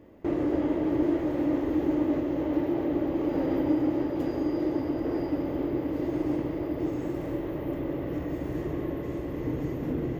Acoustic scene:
subway